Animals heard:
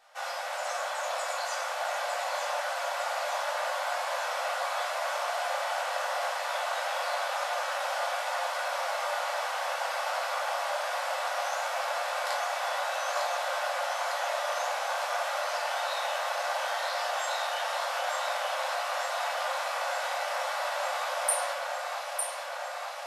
Buff-throated Saltator, Rufous-breasted Wren, Rufous-capped Warbler, White-eared Ground-Sparrow